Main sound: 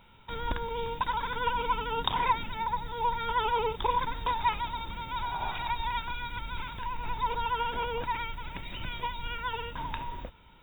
mosquito